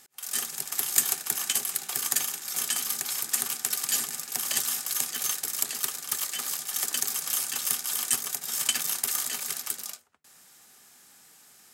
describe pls
Bike, Chain Spinning, Fast, 02-01
Audio of a bicycle pedal being pushed, pulling the metal chain around some metal cogs and gears for a metallic, rhythmic clunking.
An example of how you might credit is by putting this in the description/credits:
The sound was recorded using a "Zoom H6 (XY) recorder" on 13th February 2019.
bikes, metal, spin, gear, spinning, pedal, bike, chains, chain, bicycle